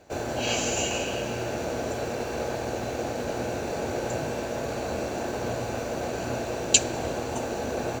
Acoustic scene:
car